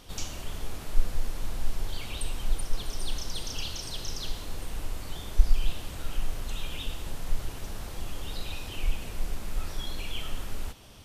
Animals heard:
American Crow, Eastern Chipmunk, Ovenbird, Red-eyed Vireo